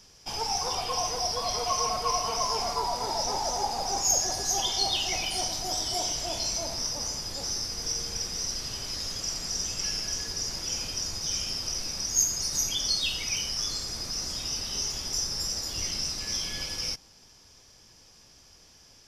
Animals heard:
Black-billed Thrush, Buff-throated Saltator, White-winged Becard